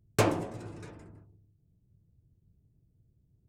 Metal Impact - Ceramic Piece in Sink
A broken piece from a ceramic jar being dropped into a metal sink.
echo, mono, metal, metal-impact, metallic, tin, impact, sink, 16bit, field-recording, hit, drop